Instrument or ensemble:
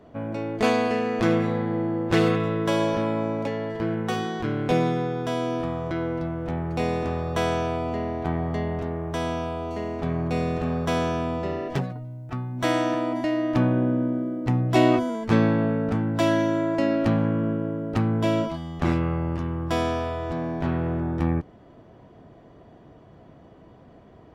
acoustic guitar